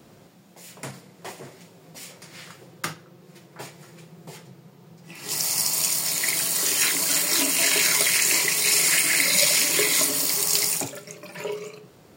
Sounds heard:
footsteps, light switch, running water